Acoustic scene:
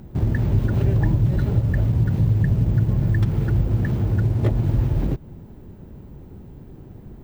car